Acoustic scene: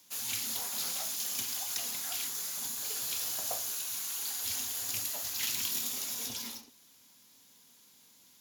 kitchen